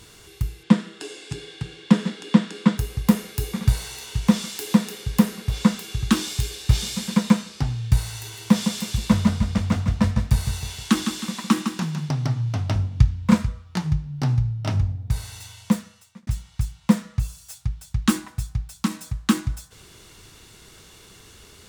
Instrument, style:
drum kit, rock